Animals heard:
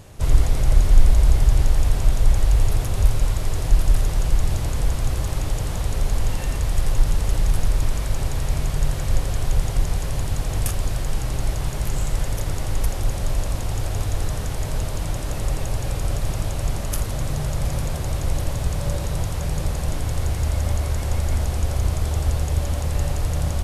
unidentified bird